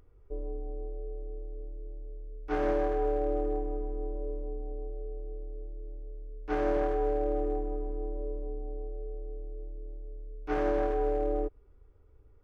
Tollbell - 11 strikes
Large bell with 11 strikes. 4 seconds between strikes; long tail.
large-bell, 11-bell-strikes, big-ben, multiple-bell-strikes, tollbell, eleven-oclock